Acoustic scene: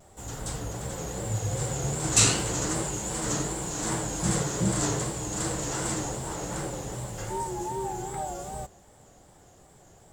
elevator